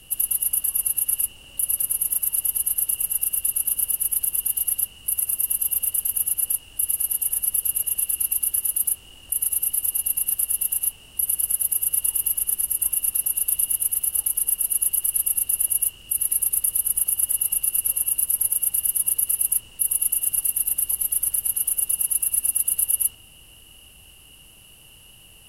After sunset I hanged on my MP3 player on the branch of a tree and recorded the ambiance. File recorded in Kulcs (village near Dunaújváros), Hungary.
ambient, cricket, field-recording, horror, nature, night, thriller